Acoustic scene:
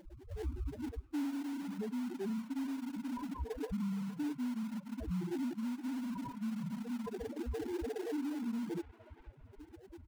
subway station